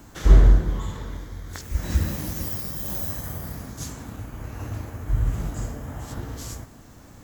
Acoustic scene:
elevator